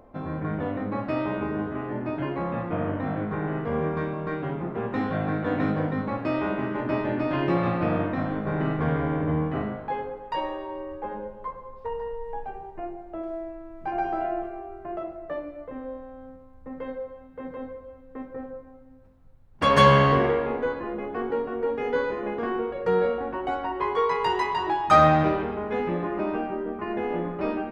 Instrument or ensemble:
solo piano